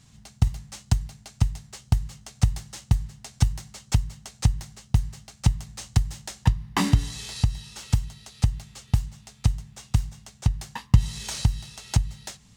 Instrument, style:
drum kit, rock